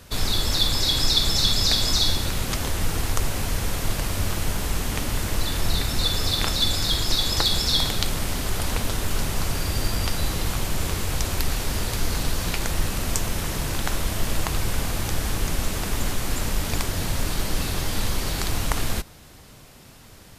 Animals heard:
Black-throated Green Warbler, Ovenbird